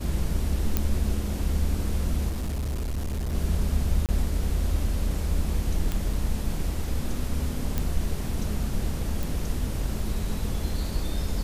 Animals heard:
Winter Wren